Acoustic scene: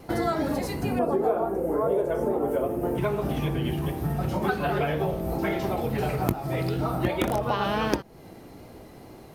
crowded indoor